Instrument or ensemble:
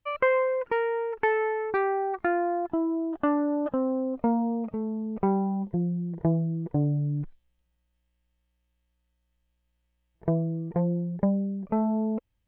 electric guitar